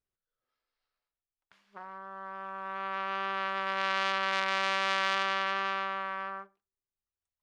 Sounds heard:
trumpet, brass instrument, musical instrument, music